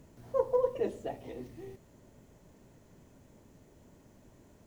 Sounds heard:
speech, human voice